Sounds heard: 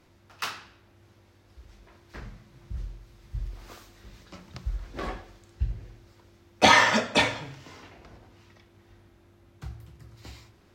cutlery dishes, footsteps, keyboard typing, light switch